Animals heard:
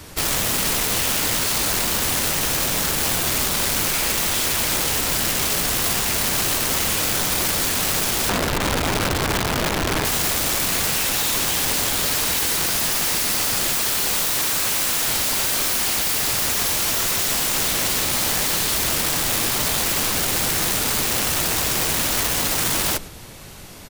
Common Yellowthroat, Hermit Thrush, Ovenbird, Red-breasted Nuthatch, Winter Wren